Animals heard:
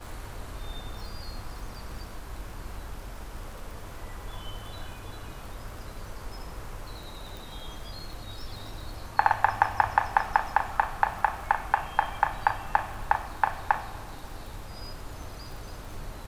Black-throated Blue Warbler, Hermit Thrush, Ovenbird, Winter Wren, Yellow-bellied Sapsucker